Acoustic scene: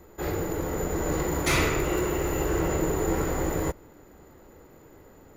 elevator